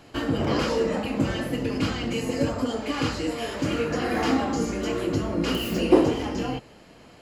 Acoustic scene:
cafe